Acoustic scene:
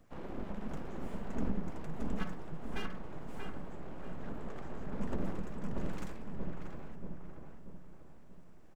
bus